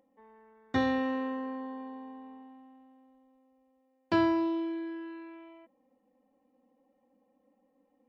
A minor Aeolian in stacked thirds
aeolian, minor